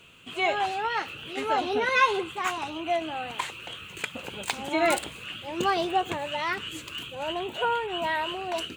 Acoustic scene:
park